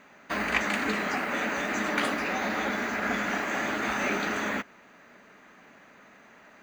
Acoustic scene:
bus